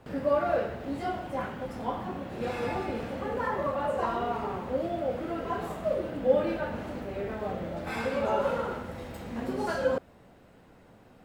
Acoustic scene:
restaurant